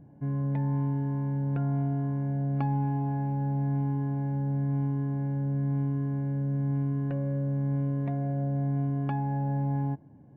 a drone and guitar harmonics on top